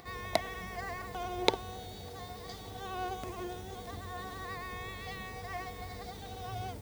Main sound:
mosquito